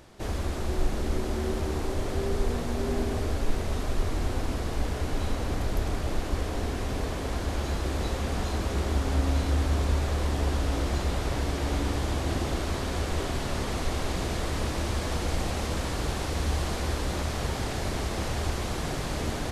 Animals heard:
American Robin